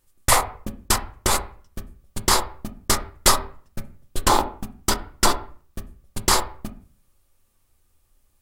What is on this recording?
Beatbox 01 Loop 014a CracklingBeat@120bpm
Beatboxing recorded with a cheap webmic in Ableton Live and edited with Audacity.
The webmic was so noisy and was picking up he sounds from the laptop fan that I decided to use a noise gate.
This is a clap pattern with no bass. USeful to overlay on other rhythms that already contain a kick.
Perhaps sounds a bit too crispy and strong in the high frequencies, due to being recorded with a cheap webmic.
noise-gate, Dare-19, claps, loop, beatbox, 120-bpm, rhythm, crispy, clap